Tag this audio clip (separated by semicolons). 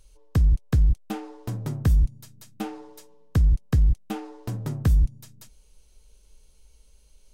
Drum; ambient; electro; loop; rythm